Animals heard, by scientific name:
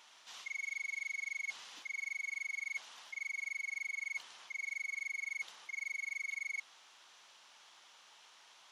Oecanthus pellucens